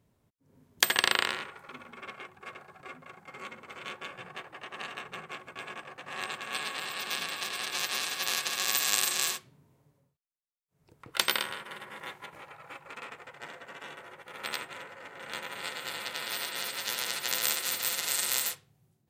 SFX - Spinning Coin
Close-perspective recording of coin (South African 5 Rand) spinning on a composite (superwood) desk. Two takes.
Recorded with a Zoom H6 with XY capsule set to 90º, for a sound design class prac.